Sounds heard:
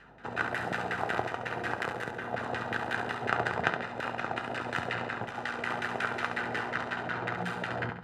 tools